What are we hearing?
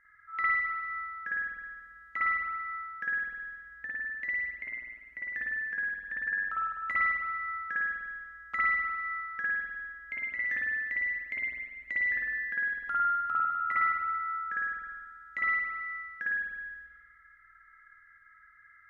Strange Lullaby
bells, Burton, composition, creepy, electric, Halloween, Lullaby, music, piano, scary, song, spooky, spoopy, strange, Tim